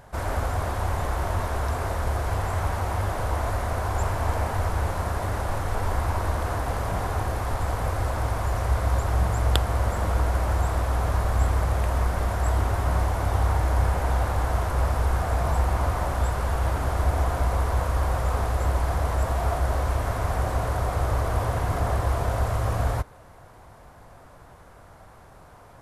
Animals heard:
Tufted Titmouse